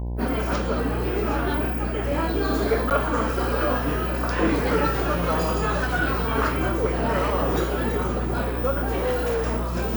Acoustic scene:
crowded indoor